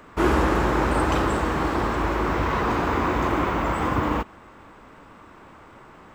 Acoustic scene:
street